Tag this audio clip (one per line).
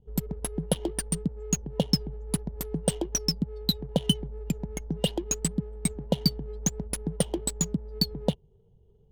rythms
electro
clavia
synth-beat